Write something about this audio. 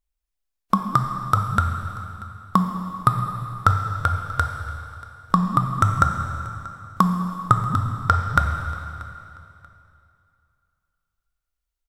bottle-glugs
I tilted a wine bottle so that air escaped through the neck in glugs.
bottle, bubble, glug, glugs, liquid, pour, pouring, water, wine